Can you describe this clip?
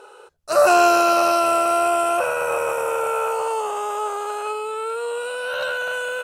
Male screaming close to the mic
Own personal scream I did for my movie Rain Machine
It's magical to add secretly your own voice to an actor
scream, pain, fall, falling, screak, yell, squeal, fear, torment, agony